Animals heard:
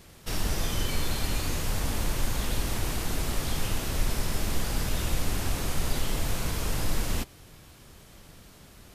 Black-throated Green Warbler, Hermit Thrush, Red-eyed Vireo